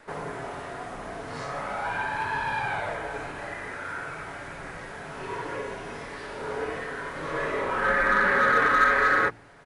cave monsters
Sound of scary monsters living in caves...
monsters, scary